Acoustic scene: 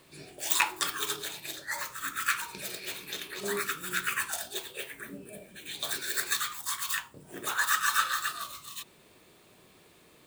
restroom